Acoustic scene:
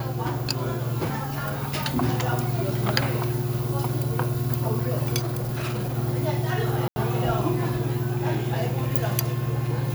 restaurant